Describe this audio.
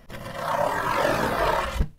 Box 25x25x7 thin ROAR 006
The box was about 35cm x 25cm x 7cm and made of thin corrugated cardboard.
These sounds were made by scrapping the the box with my nail.
They sound to me like a roar.